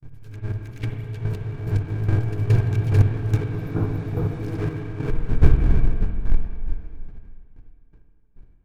A cleric using the Knowledge of the Ages ability